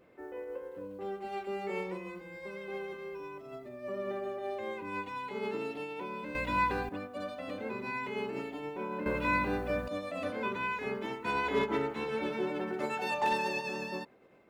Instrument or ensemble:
accompanied violin